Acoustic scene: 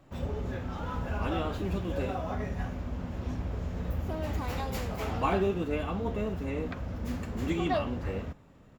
restaurant